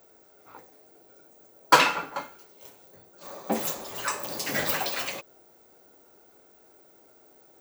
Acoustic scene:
kitchen